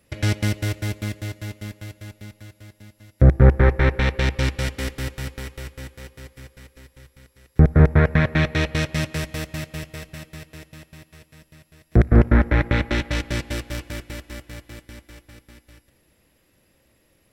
synthepad from the yamaha an1-x
an1-x, synthepad, yamaha